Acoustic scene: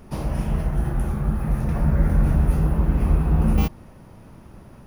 elevator